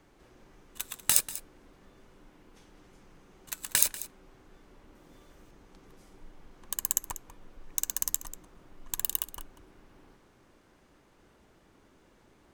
Shooting and winding a Robot Star II Recorder camera. This is a very small camera from the 1950's. There is some background noise from the store where this was recorded.